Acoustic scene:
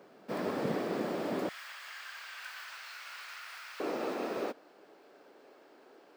park